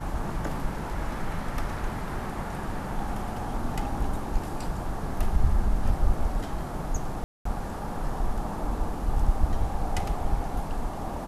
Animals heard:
unidentified bird